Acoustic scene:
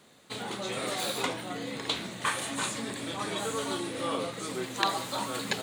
crowded indoor